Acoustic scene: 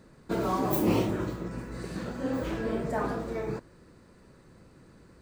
cafe